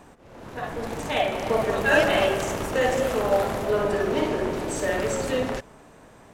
EustonStation ST
Stereo ambience of Euston Station, London recorded with the Zoom H6´s XY-stereo capsule.